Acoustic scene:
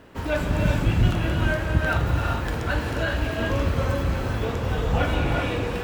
restaurant